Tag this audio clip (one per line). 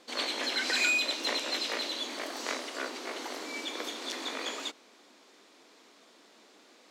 waterbirds
marsh
wetlands
zoo
flamingo
aviary
crane
duck